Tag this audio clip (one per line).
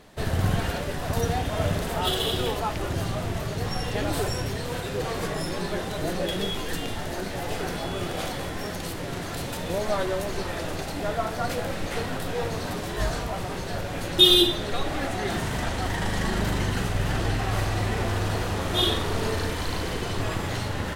ambience
audiorecorder
busy
delhi
field-recording
h1
horn
noise
olddelhi
people
zoom